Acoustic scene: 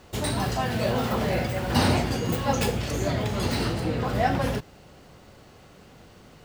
restaurant